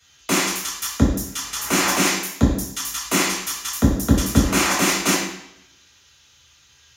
drumsteploop 170BPM 5
drum, drumstep, dubstep, hat, hi, kick, loop, shaker, snare